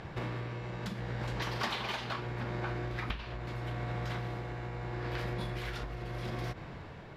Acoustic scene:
kitchen